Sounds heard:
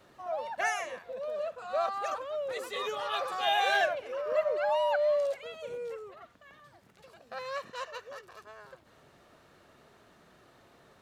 cheering, human group actions